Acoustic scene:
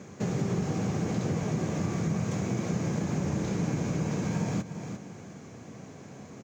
subway